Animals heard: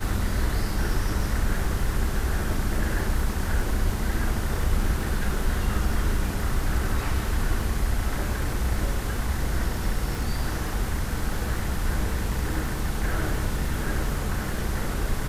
Black-throated Green Warbler, Northern Parula